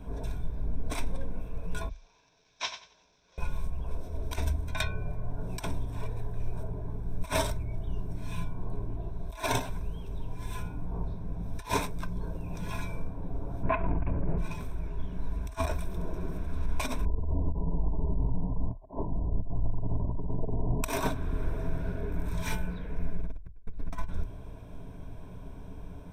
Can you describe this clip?
Dig a hole with a gavel